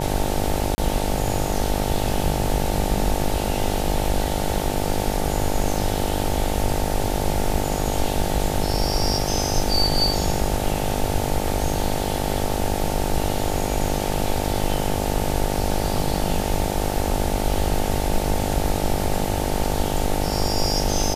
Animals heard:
Black-capped Chickadee, Black-throated Green Warbler